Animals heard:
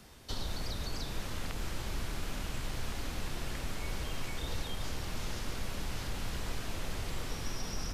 Blackburnian Warbler, Ovenbird, Swainson's Thrush